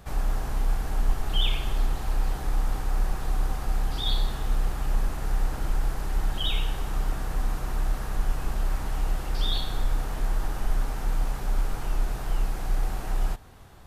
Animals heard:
Blue-headed Vireo, Common Yellowthroat